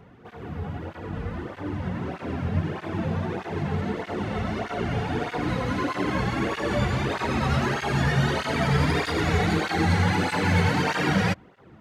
Here's a scary horror violin build-up I made for any of your horror activities!
This sound was made with the mick_gordon_string_efx.sf2 soundfont.